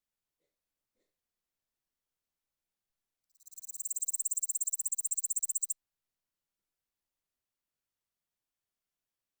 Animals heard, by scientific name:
Pholidoptera littoralis